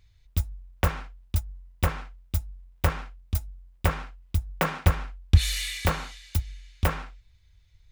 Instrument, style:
drum kit, rock